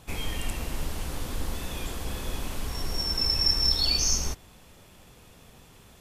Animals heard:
Black-throated Green Warbler, Blue Jay, Red-eyed Vireo, Wood Thrush